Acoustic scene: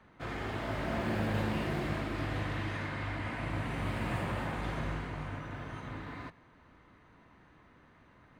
street